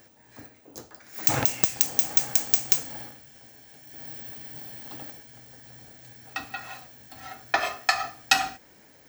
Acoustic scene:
kitchen